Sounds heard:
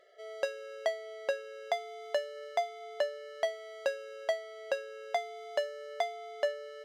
ringtone, telephone, alarm